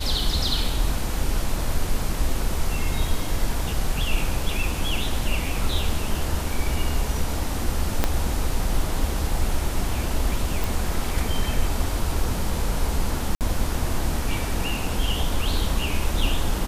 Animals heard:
American Robin, Ovenbird, Scarlet Tanager, Wood Thrush